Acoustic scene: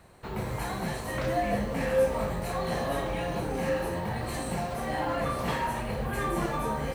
cafe